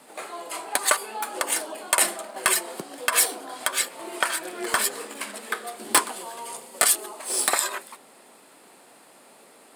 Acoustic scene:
kitchen